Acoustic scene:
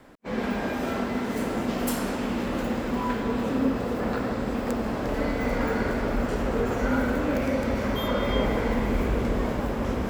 subway station